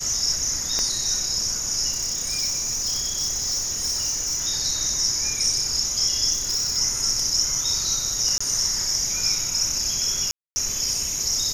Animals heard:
Long-winged Antwren, Piratic Flycatcher, Pygmy Antwren, Spot-winged Antshrike, Thrush-like Wren, unidentified bird